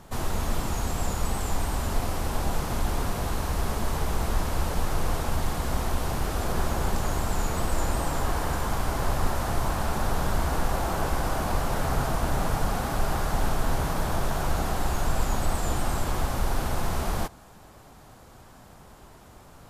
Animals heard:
Blackburnian Warbler